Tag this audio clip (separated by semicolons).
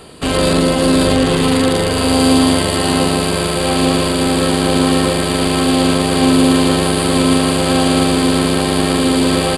Multisample; Binaural; Synth; Texture; Ringmod